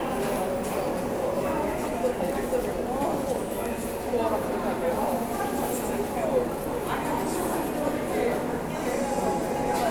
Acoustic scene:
subway station